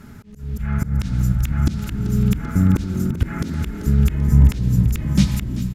Crub Dub (All)
Roots Rasta Raggae 137.00 bpm
Raggae, Roots, 13700, Rasta